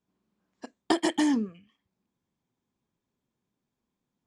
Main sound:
throat clearing